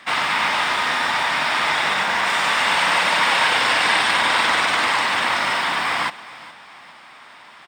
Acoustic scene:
street